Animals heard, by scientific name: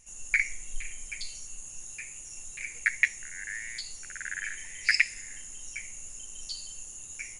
Dendropsophus minutus, Dendropsophus nanus, Pithecopus azureus